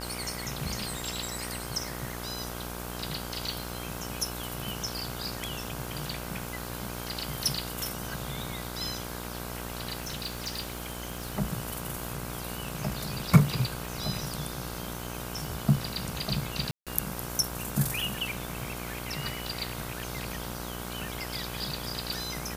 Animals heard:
Common Bulbul, Gray-backed Camaroptera